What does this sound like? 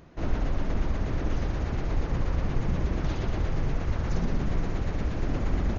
loud ass park2
This is a heavily processed recording of a park in Tokyo at night. You can hear some kids hanging out talking and cars go by. Trippy stuff.